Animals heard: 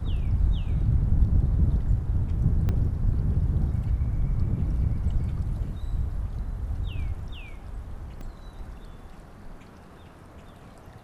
Black-capped Chickadee, Common Grackle, Tufted Titmouse, White-breasted Nuthatch